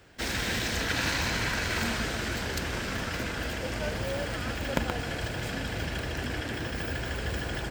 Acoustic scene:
residential area